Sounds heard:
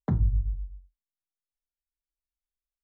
bass drum, drum, percussion, musical instrument, music